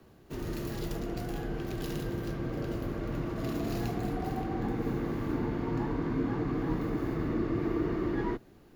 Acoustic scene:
subway